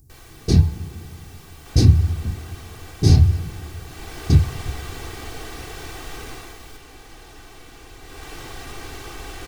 Heavily-muted guitar thumps
Five short heavily-muted strikes of electric guitar strings. Unprocessed after being recorded with initial slight reverb. This sound was generated by heavily processing various Pandora PX-5 effects when played through an Epiphone Les Paul Custom and recorded directly into an Audigy 2ZS.
guitar, muted-strings